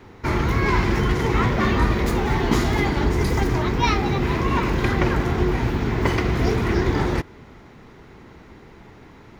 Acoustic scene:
residential area